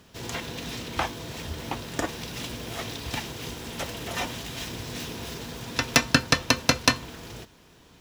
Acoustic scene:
kitchen